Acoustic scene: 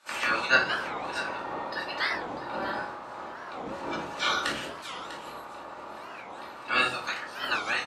car